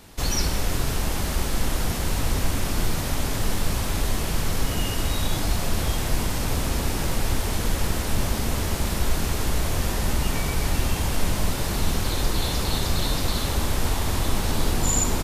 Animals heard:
Brown Creeper, Hermit Thrush, Ovenbird